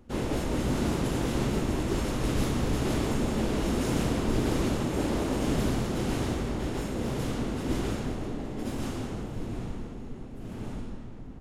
0309 Train over bridge from below 3
Train, metro passing over the bridge, recording from below the bridge.
20120616
field-recording, korea, metro, seoul, train